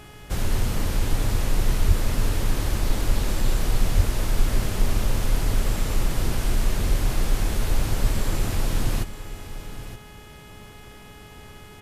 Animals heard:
Hermit Thrush